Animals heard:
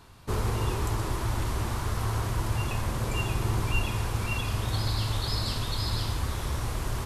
American Robin, Common Yellowthroat